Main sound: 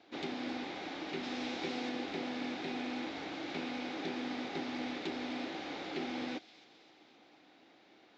slide rail